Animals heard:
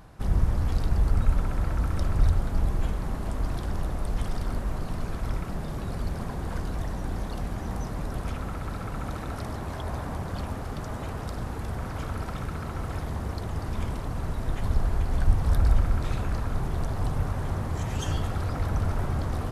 Common Grackle, Downy Woodpecker